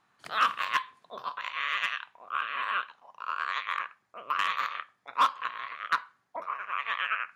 sound I made with my voice
Gollum, retch, vocal, voice